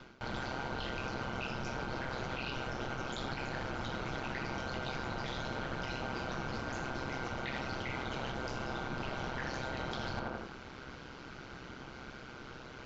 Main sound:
pump